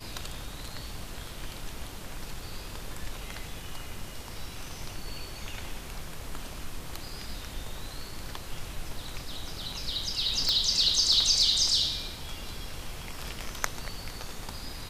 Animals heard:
Black-throated Green Warbler, Eastern Wood pewee, Hermit Thrush, Ovenbird, Red-eyed Vireo, Scarlet Tanager